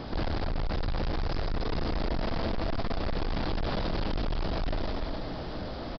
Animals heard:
Black-throated Green Warbler, Purple Finch